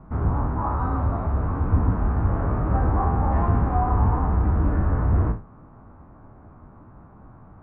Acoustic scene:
subway station